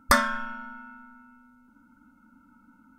Hitting a large pot lid
hit, metal, pot, kitchen, lid, bang